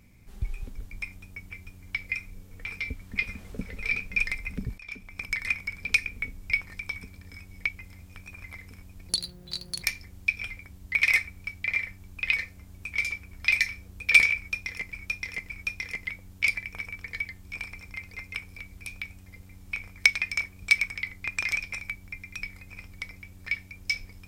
wooden chimes
Some wood wind chimes.